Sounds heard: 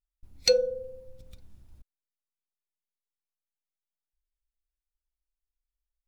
male speech and man speaking, speech, human voice